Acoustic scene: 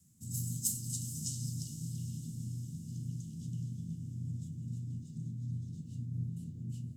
restroom